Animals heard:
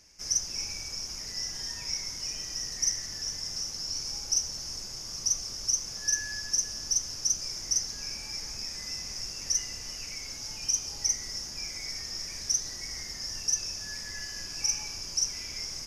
Black-faced Antthrush, Hauxwell's Thrush, Olivaceous Woodcreeper, Purple-throated Euphonia, Screaming Piha, Spot-winged Antshrike